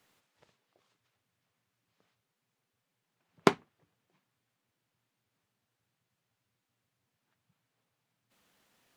hit with a book